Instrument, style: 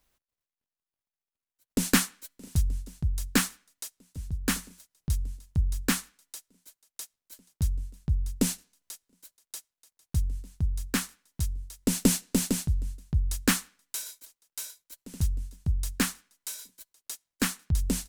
drum kit, funk